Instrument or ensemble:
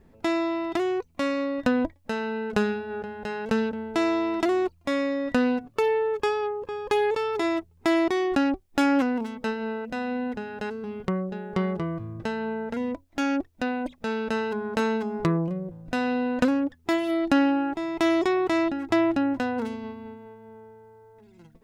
acoustic guitar